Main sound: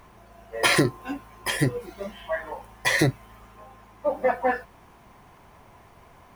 cough